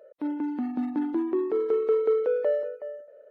level completed
completed, game, level, over